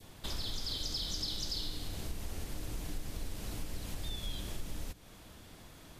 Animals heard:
Blue Jay, Ovenbird